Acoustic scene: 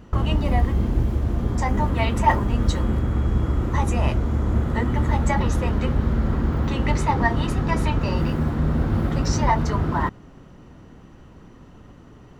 subway